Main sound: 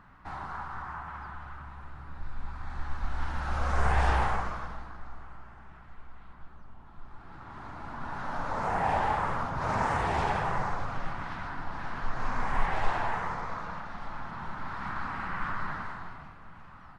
car